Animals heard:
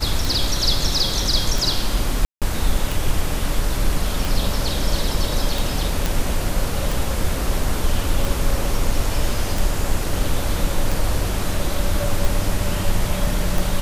Ovenbird